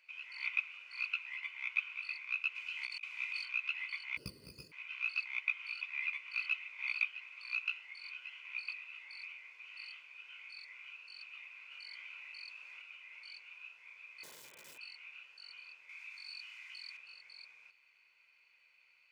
Aggressively (but effectively) EQ'd to remove a nearby gas generator. This is excerpt one of two.